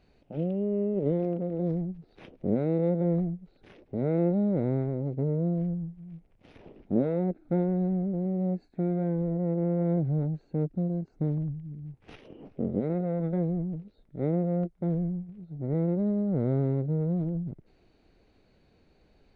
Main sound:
singing